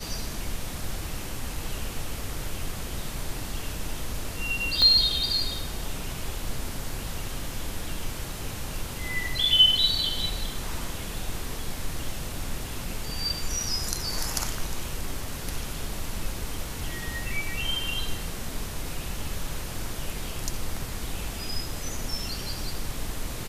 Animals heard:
Hermit Thrush